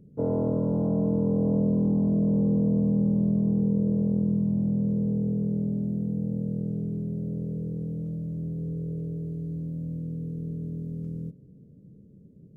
a multisample pack of piano strings played with a finger
piano, strings, multi, fingered